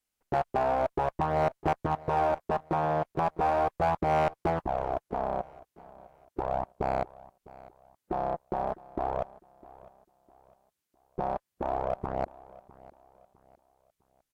Cool Bass
Some bass phrases made in daHornet using the preset Low and Lower. The rhythm may be a bit choppy in some parts because of freestyling.
bass, buzz, club, deep, dub, electro, scratchy